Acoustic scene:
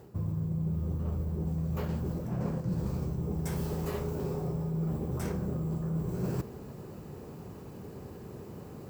elevator